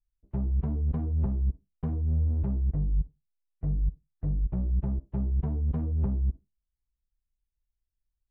gl-electro-bass-loop-006
This loop is created using Image-Line Morphine synth plugin